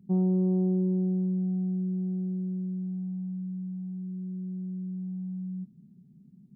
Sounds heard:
bass guitar, guitar, plucked string instrument, musical instrument, music